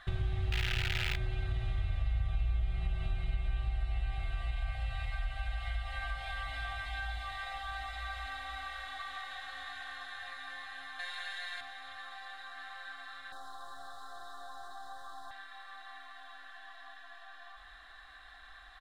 HORROR SOUNDSCAPE 1
Thriller ambience made using Cubase Pro.
ambience, creepy, film, fx, horror, scary, spooky, suspense, theatre, thrill